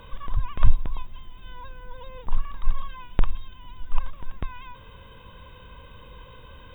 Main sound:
mosquito